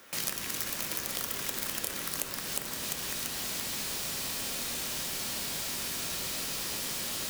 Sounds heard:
applause, human group actions